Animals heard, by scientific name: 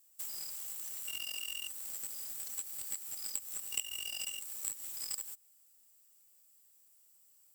Oecanthus allardi